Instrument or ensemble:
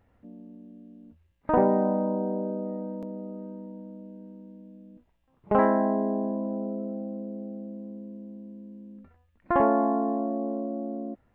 electric guitar